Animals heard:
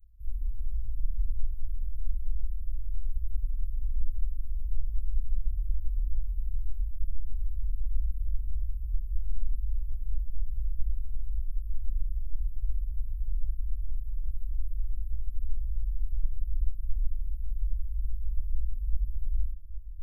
Rufous-collared Sparrow, unidentified bird